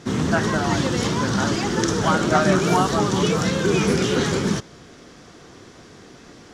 Set of recordings made for the postproduction of "Picnic", upcoming short movie by young argentinian film maker Vanvelvet.
walla, barcelona, mono, ambience, ciutadella-park, urban, exterior